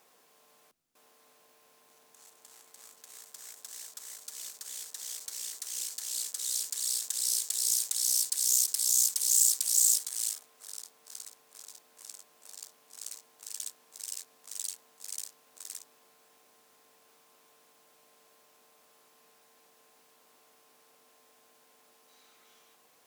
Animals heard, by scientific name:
Chorthippus mollis